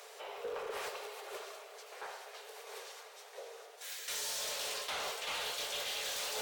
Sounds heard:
door open close, footsteps, running water